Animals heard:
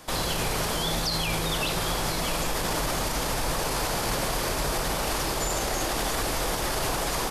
Rufous-breasted Wren